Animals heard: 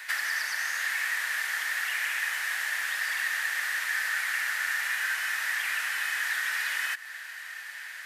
Black-throated Blue Warbler, Red-breasted Nuthatch, Red-eyed Vireo